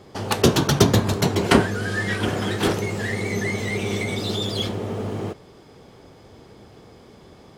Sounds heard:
squeak